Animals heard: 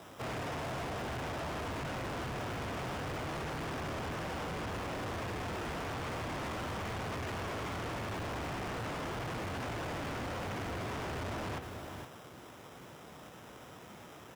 Northern Cardinal